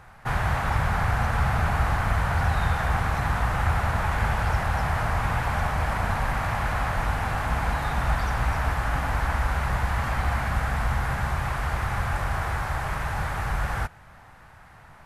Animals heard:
Red-winged Blackbird